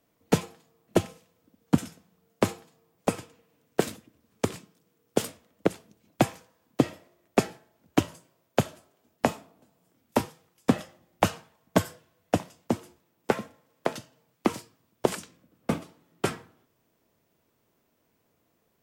footsteps-metal-surface-03
field-recording, metal, footsteps